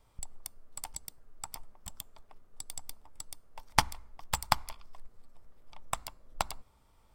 mouse clicking
my gaming mouse
click, mouse, clicks, computer-mouse, clicking, mouse-click